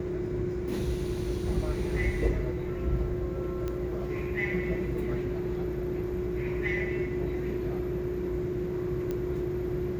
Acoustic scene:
subway